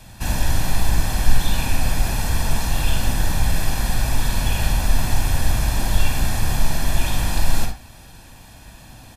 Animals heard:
Red-eyed Vireo